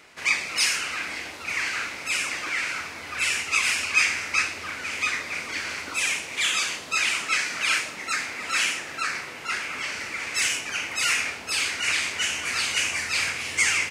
Birds In The Forest.
bird birdsong nature field-recording forest spring birds ambience ambiance ambient sounds forest summer general-noise insects atmosphere soundscape background-sound atmos atmo background
Album: Nature Sound Of Scotland
soundscape, field-recording, insects, bird, forest, atmo, general-noise, nature, ambient, ambience, spring, background-sound, birdsong, birds, atmos, atmosphere, sounds, summer, ambiance, background